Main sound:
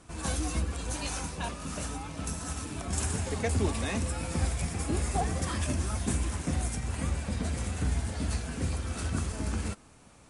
footsteps